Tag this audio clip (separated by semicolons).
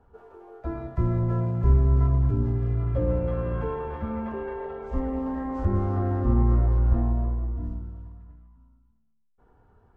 loop; beep; track; loops; sound; song; beat; music; Manipulated; created; dance; electronic; bop; electronica; Sample